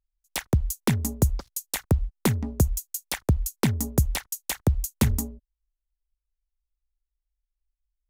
Wheaky 2 - 87BPM
A wheaky drum loop perfect for modern zouk music. Made with FL Studio (87 BPM).
beat, drum, loop, zouk